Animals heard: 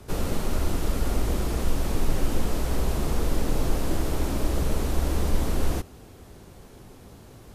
American Crow